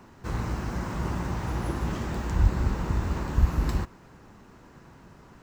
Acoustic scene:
residential area